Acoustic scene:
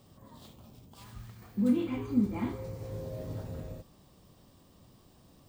elevator